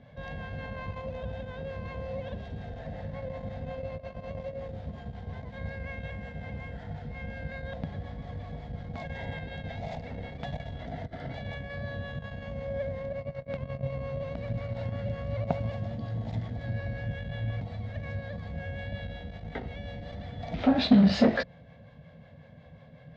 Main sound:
mosquito